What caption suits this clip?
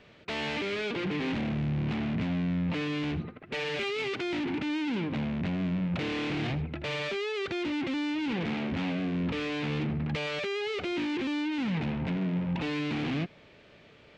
blues.loop03.distort
a few looping blues bars played on Ibanez electric guitar>KorgAX30G>iRiver iHP120 /unos cuantos compases de blues tocados en una guitarra electrica con distorsion
distortion, electric-guitar, musical-instruments, blues